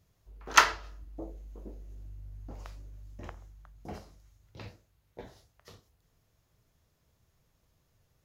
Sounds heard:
door open close, footsteps